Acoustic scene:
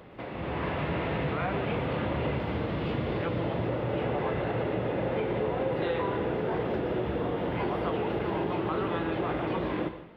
subway